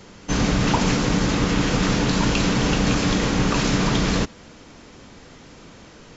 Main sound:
pump